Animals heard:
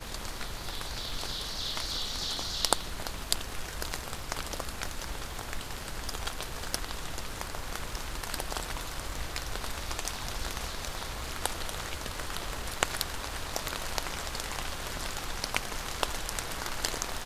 Ovenbird